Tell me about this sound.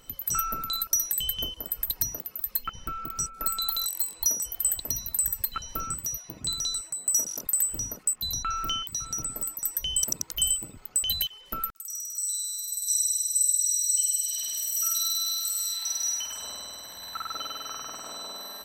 I recorded 4 Gongs, then extracted 4 beats in a sample of each and processed it with the BBCut-Library in SuperCollider